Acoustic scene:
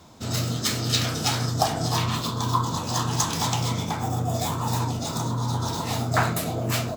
restroom